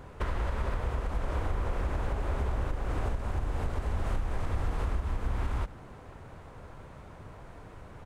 windy forest and squeaky gate
Recorded in February 2011 at one of my favourite spots. It was a windy day in this forest and there is this pyramid, to which grounds there is this squeaky gate. Very spooky!
spooky, athmoshere, wind, forest, flickr, squeak, windy-forest